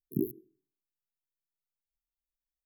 UI button1
game button ui menu click option select switch interface